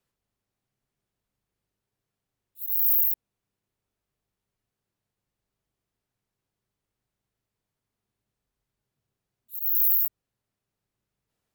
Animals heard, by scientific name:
Eupholidoptera forcipata